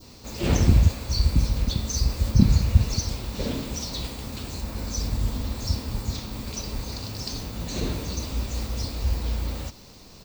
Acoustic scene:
residential area